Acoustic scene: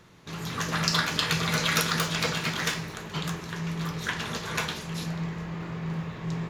restroom